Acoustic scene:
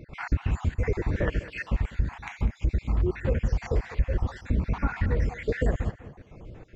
park